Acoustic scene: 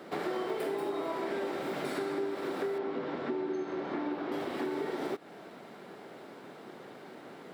subway station